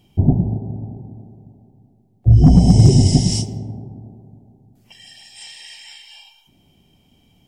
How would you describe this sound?
Underwater effect made by blowing bubbles with a straw.